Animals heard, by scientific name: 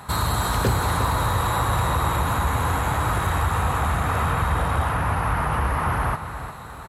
Neocicada hieroglyphica